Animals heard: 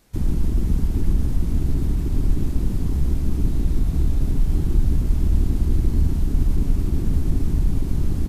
Winter Wren